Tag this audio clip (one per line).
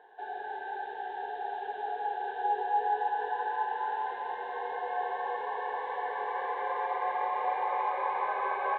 ambient
reaktor
soundscape
space
sweep